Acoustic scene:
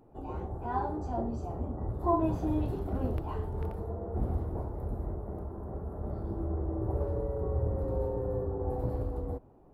bus